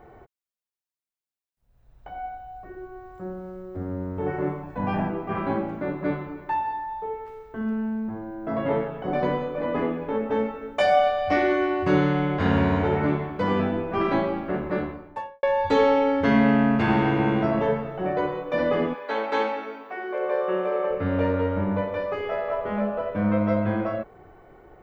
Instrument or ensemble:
solo piano